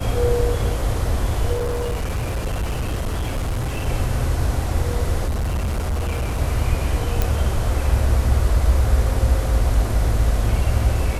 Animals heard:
American Robin